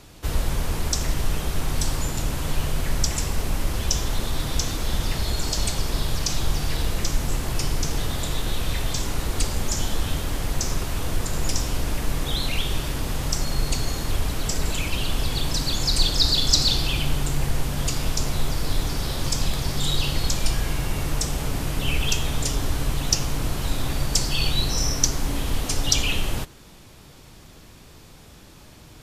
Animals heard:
Black-capped Chickadee, Black-throated Green Warbler, Ovenbird, Red-eyed Vireo